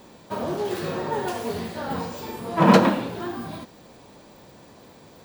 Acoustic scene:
crowded indoor